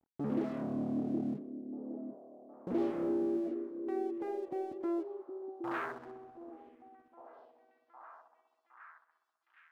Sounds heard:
guitar, plucked string instrument, musical instrument, music